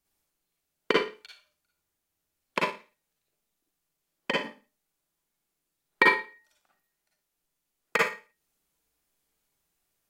Pickaxe Striking Rock
A dual mono recording of a pickaxe striking a rock which is lying on soil, after 20s it strikes granite bedrock.. Rode NTG-2 > FEL battery pre-amp > Zoom H2 line in
dry, tool-steel, pickaxe, field-recording, rock, digging, mono, pickax, bedrock, granite